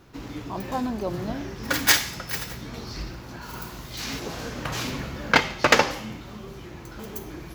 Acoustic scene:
restaurant